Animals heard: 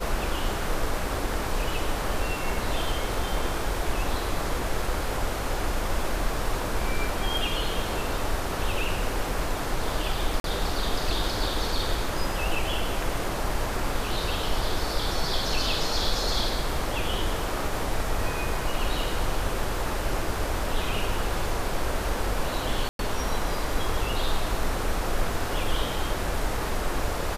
Hermit Thrush, Ovenbird, Red-eyed Vireo